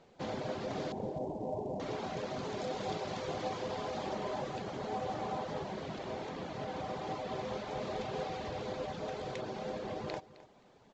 A fairly decent recording -- in my opinion --- of wind blowing through oak tree branches and rattling dead leaves.
Recording made on Saturday April 6th, 2013 using my Zoom H4N recorder.
My microphone, Rode NT2, was mounted inside my homemade parabolic reflector.
Enjoy